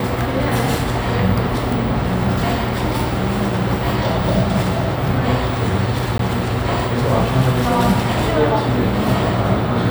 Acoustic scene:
cafe